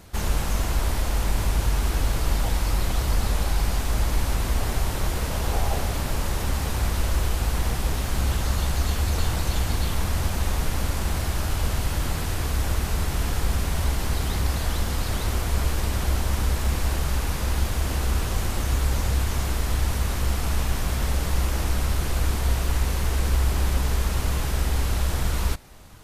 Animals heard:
Black-and-white Warbler, Common Yellowthroat, Ovenbird